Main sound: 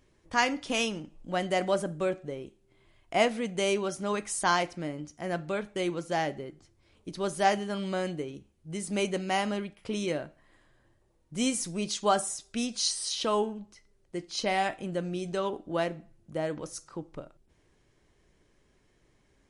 speech